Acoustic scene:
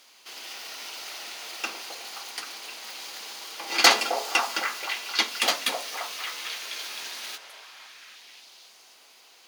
kitchen